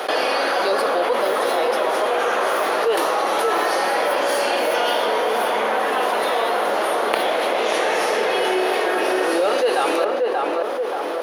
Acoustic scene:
crowded indoor